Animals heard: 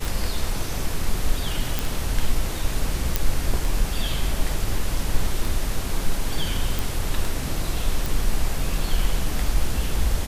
Northern Flicker, Red-eyed Vireo